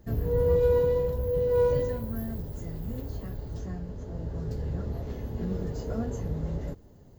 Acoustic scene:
bus